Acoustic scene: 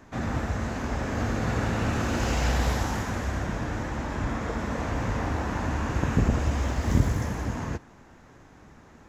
street